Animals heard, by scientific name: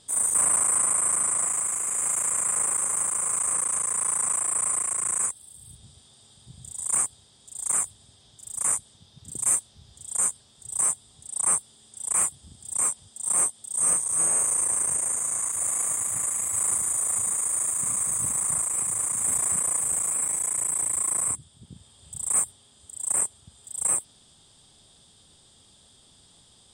Aleeta curvicosta